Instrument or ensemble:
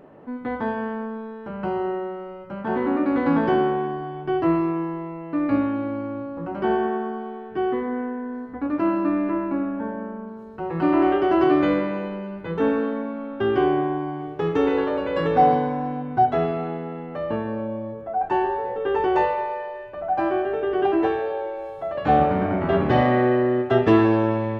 solo piano